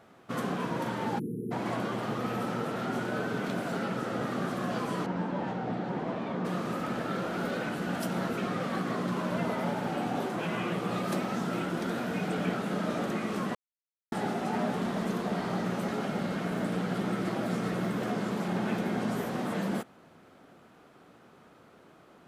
NYC Waiting Line
New York City waiting line at the 9/11 museum, recorded with an iPhone 5S.
Recording date: August 2015